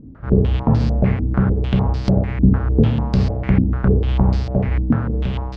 DOIZY HADRIEN 2018 2019 FrenchTechnO
Tonight, your best mate got you tickets for a wicked party in the woods. There's a new French musician playing. You try to get into it...
I am still far from being a musician but I tried to emulate the kind of music I used to like. I combined three "synthetic" sounds I generated thanks to Audacity. First, a rhythm track made from a cow bell sound at a 184 bpm tempo and 6 pulses by beat. The pitch is pretty low to avoid to keep the bell sound. Then I added another low-pitch sinusoidal sound with a Paulstretch effet for the bass. And finally, I used a distortion effect ( hard overdrive) on a higher-pitch sound to get this result.
Code typologie de Schaeffer : X ''
Masse : Sons "cannelés"
Timbre harmonique : sombre
Grain : plutôt lisse
Allure : vibrato sur un des sons.
Dynamique : attaque abrupte
Profil mélodique : variations scalaires et serpentines
trance, techno, club, rave